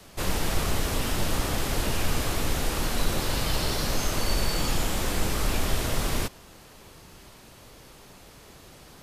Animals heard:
Black-throated Green Warbler, Hermit Thrush